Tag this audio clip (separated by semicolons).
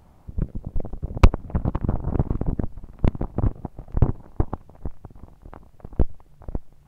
interference; city; sewer